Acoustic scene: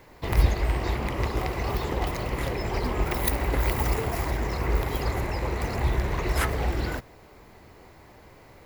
park